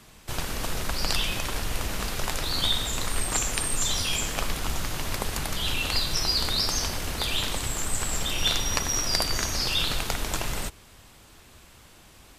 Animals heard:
Black-and-white Warbler, Black-throated Green Warbler, Blackburnian Warbler, Magnolia Warbler, Red-eyed Vireo